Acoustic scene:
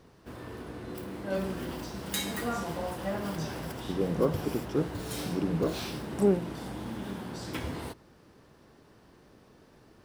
restaurant